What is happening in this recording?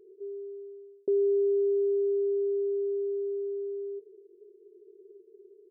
Sinusoidal sound (500 Hz) with melt closure, repeated 11 times.
bell, 1